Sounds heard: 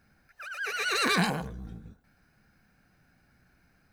livestock and farm animals and working animals, animal